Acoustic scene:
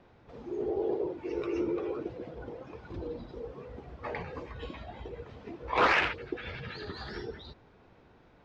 residential area